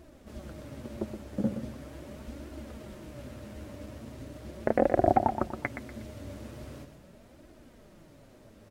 Some bubbling.
Recorded with a Google Pixel XL, as its bottom-facing (mono) microphone is perfect for this. No noise reduction.
bubble, guts, intestines, human, stomach, digestion, groan, liquid, body, gurgle